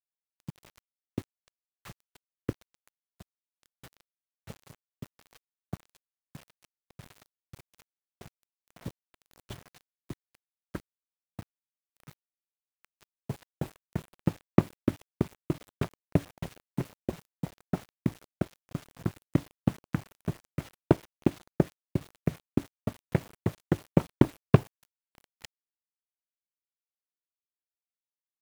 light footsteps on carpet walk
Sounds of walking on a carpet